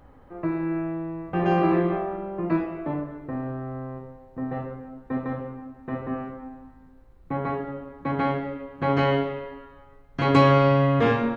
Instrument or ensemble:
solo piano